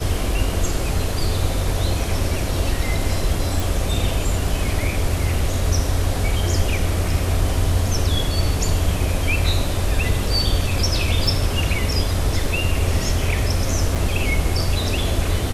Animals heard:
Gray Catbird, Song Sparrow